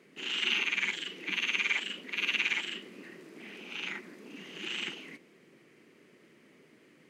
Frogs croacking, some birds in background. PCM-M10 recorder with internal mics. Near San Lorenzo de Calatrava (Ciudad Real, Spain)